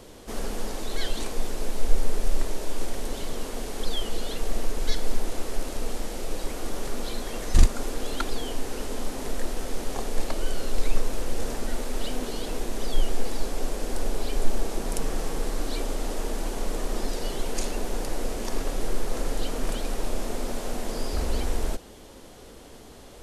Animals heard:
Hawaii Amakihi